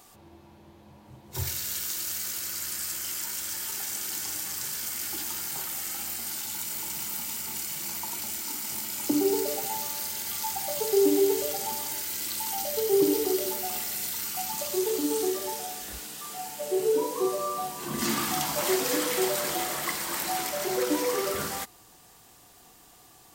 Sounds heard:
phone ringing, running water, toilet flushing